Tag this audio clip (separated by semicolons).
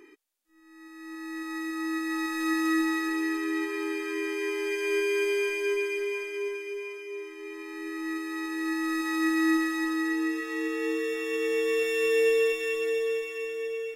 ambience; ambient; atmosphere; background; background-sound; cinematic; dark; deep; drama; dramatic; drone; film; hollywood; horror; mood; movie; music; pad; scary; sci-fi; sfx; soundeffect; soundscape; space; spooky; suspense; thiller; thrill; trailer